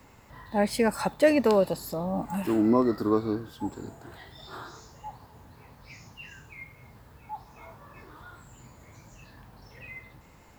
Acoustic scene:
park